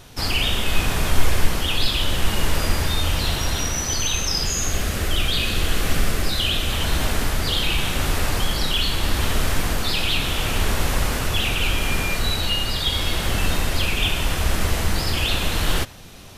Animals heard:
Black-throated Green Warbler, Hermit Thrush, Red-eyed Vireo